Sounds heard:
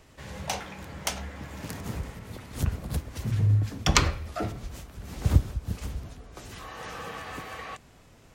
door open close, light switch, running water